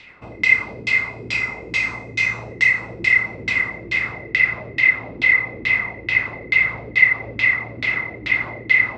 swamp noises recorded at Walt Disney World near the Wilderness lodge, including cicadas and buzzing of crickets over a dike